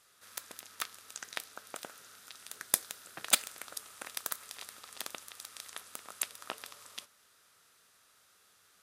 Frying an egg. Recorded using a Rode NT4 into a Sony PCM D50.